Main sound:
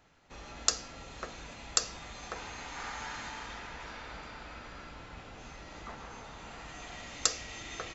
valve